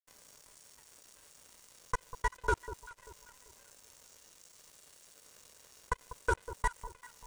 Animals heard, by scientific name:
Boana faber